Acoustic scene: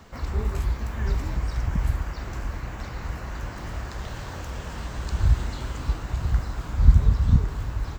residential area